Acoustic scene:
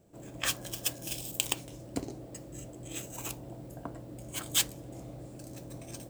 kitchen